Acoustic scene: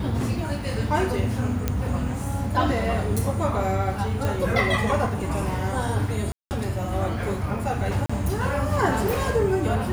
restaurant